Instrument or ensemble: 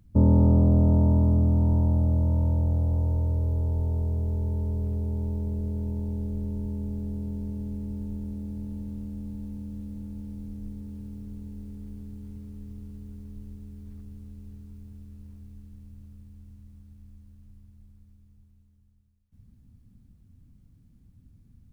grand piano